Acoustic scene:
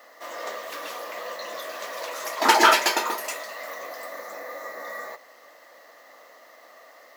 restroom